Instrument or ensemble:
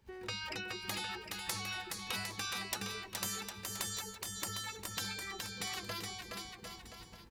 acoustic guitar